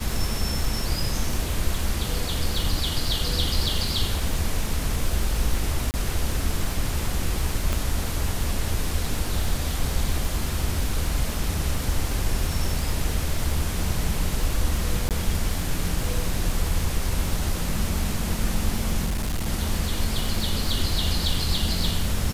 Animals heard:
Black-throated Green Warbler, Ovenbird